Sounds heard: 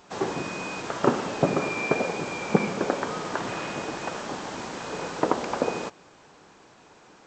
fireworks, explosion